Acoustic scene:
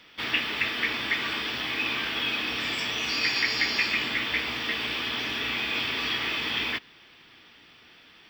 park